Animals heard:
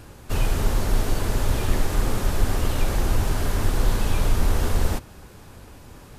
Red-eyed Vireo